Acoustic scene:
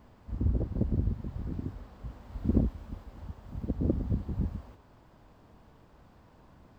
residential area